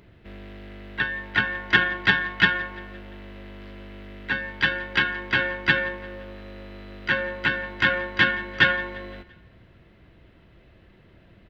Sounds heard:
electric guitar, guitar, plucked string instrument, musical instrument, music